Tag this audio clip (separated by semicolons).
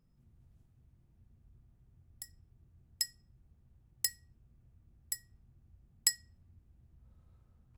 tap; Glass